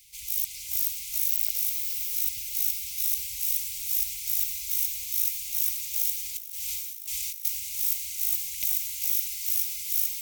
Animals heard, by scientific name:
Modestana ebneri